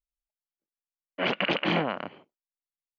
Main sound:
throat clearing